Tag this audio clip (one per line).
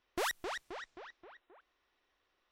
analog
beep
delay
electronic
fx
korg
monotron
space
synth
synthesizer